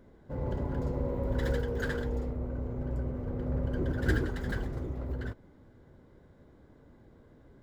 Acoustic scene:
bus